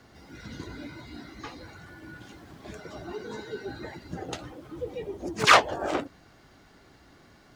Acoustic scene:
residential area